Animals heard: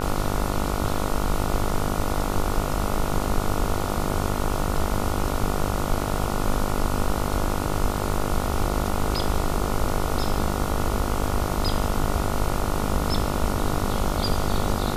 Hairy Woodpecker, Ovenbird